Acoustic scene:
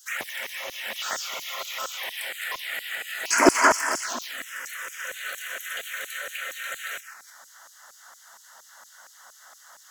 restroom